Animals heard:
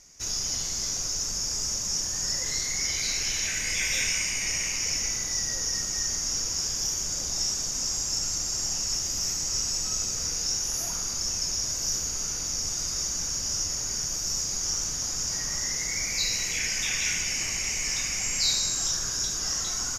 Black-faced Antthrush, Hauxwell's Thrush, Plumbeous Antbird